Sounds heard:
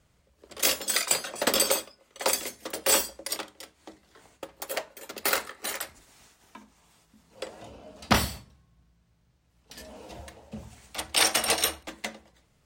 cutlery dishes, wardrobe drawer open close